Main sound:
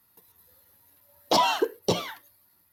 cough